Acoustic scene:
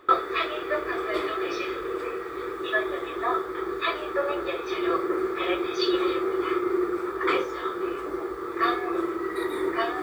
subway